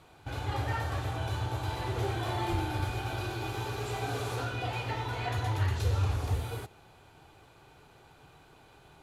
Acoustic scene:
cafe